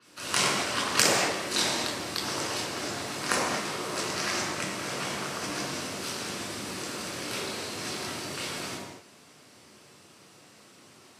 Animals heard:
Winter Wren